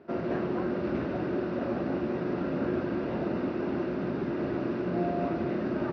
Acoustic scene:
subway